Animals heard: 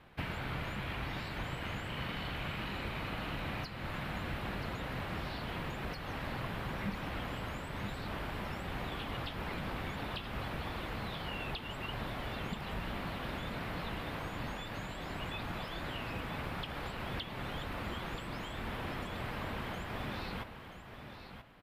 Red-cheeked Cordonbleu